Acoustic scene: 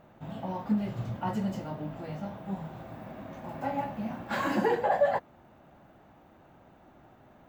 elevator